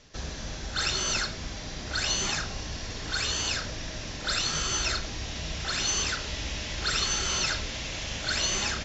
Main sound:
slide rail